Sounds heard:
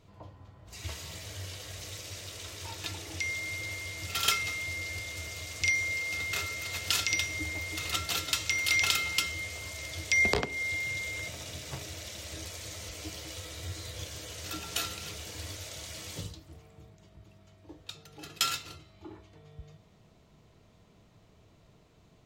cutlery dishes, microwave, phone ringing, running water